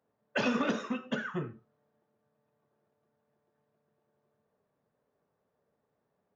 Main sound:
cough